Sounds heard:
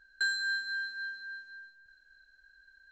ringtone, bell, telephone, alarm